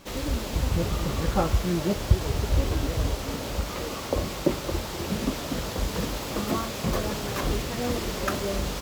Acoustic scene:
park